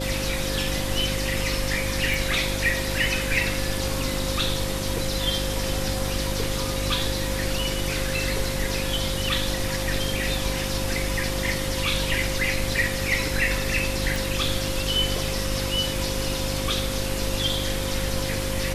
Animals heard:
Yellow-whiskered Greenbul